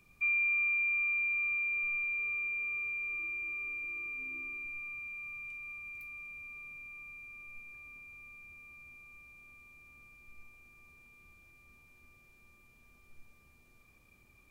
Crotales Bow C-C
Careful if you're on loud speakers! Bowing a set of crotales up the chromatic scale from C to C, accordingly, with the mic at each disk. I recorded with a Zoom H4n. If you want more lower bowed notes, check out the 'Vibraphone Bow F-F' in the pack.